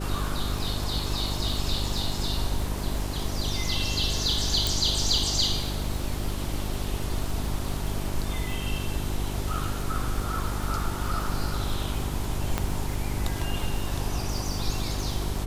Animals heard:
American Crow, Chestnut-sided Warbler, Mourning Warbler, Ovenbird, Wood Thrush